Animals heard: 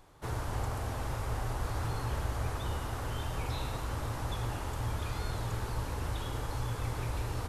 Gray Catbird